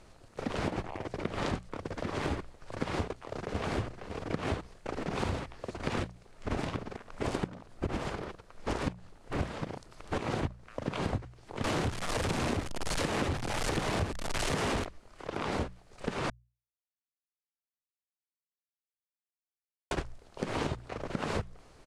STE-015 snowshoe
Walking in very soft snow while wearing snowshoes.
crunch, foley, snowshoe, snow, walk, winter, geotagged